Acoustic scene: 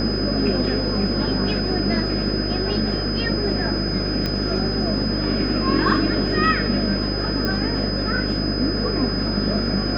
residential area